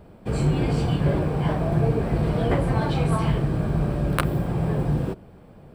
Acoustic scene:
subway